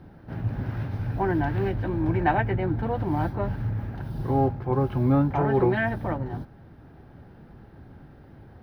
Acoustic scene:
car